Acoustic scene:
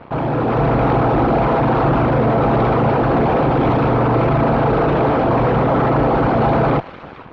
elevator